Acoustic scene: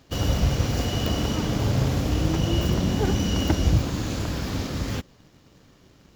residential area